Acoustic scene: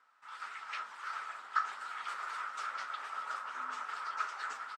restroom